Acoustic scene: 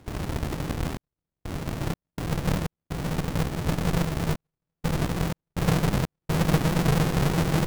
subway